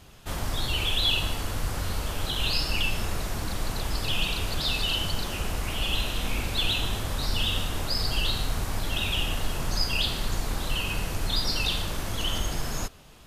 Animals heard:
Black-throated Green Warbler, Eastern Wood pewee, Ovenbird, Red-eyed Vireo, Scarlet Tanager